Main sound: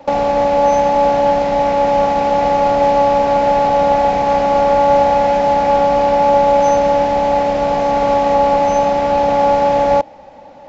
fan